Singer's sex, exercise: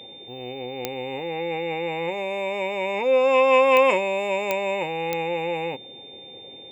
male, arpeggios